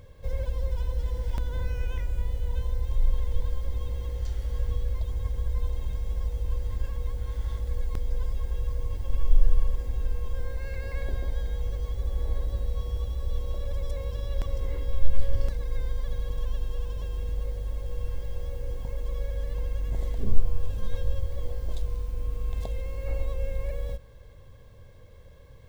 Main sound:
mosquito